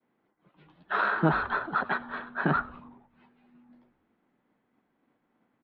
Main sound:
laughter